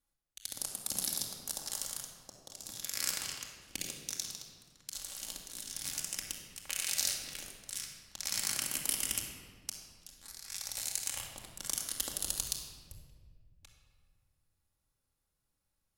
sounds like leather
recorded with Olympus DM-550, iced-lolly sticks pressed against and broke in the end
wood, grit, grate, scrunch, leather, gnash, field-recording, scroop, crunch, creak